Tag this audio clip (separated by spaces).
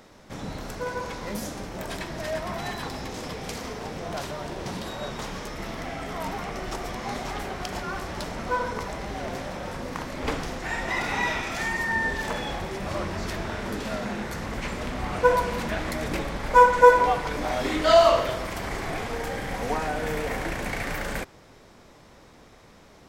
activity Cuba day field-recording Havana Old street